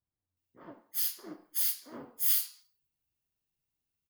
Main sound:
sniff